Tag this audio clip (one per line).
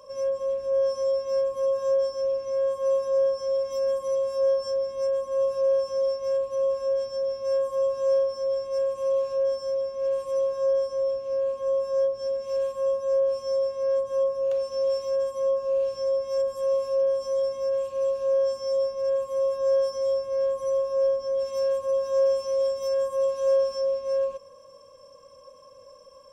00-M002-s14
rim
rub
water
wineglass